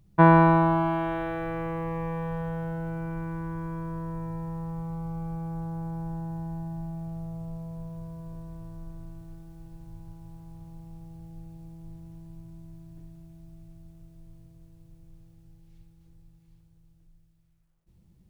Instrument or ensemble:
grand piano